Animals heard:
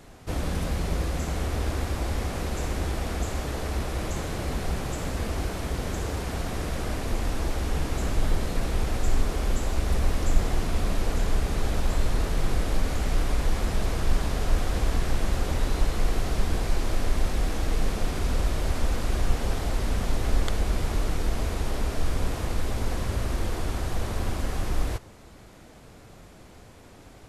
Northern Cardinal